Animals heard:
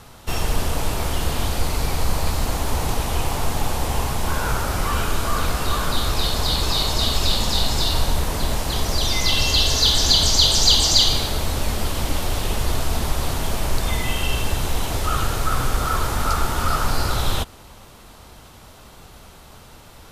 American Crow, Mourning Warbler, Ovenbird, Wood Thrush